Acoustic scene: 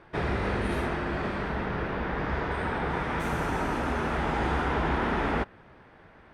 street